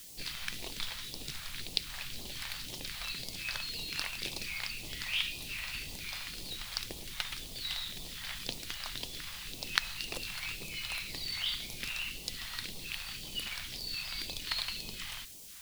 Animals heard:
Apapane, Iiwi, Red-billed Leiothrix